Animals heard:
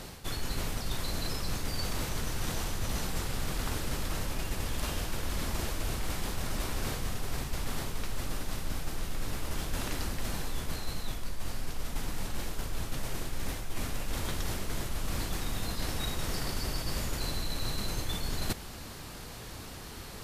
Black-throated Blue Warbler, Winter Wren